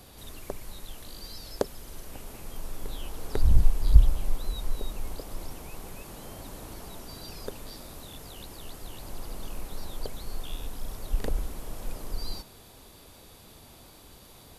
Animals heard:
Eurasian Skylark, Hawaii Amakihi